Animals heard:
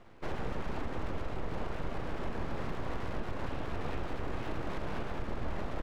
Steller's Jay